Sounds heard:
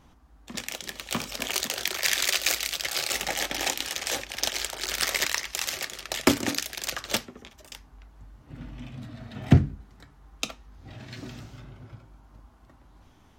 keyboard typing, wardrobe drawer open close